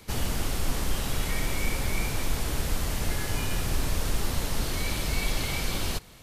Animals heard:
Ovenbird, Tufted Titmouse, Wood Thrush